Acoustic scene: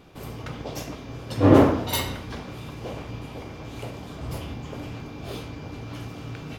restaurant